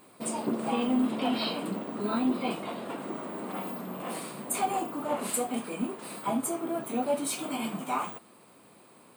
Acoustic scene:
bus